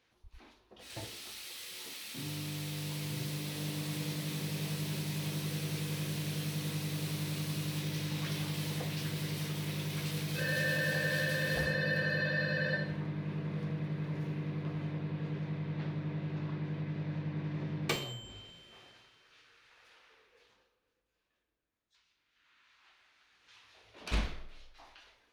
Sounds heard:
bell ringing, door open close, footsteps, microwave, running water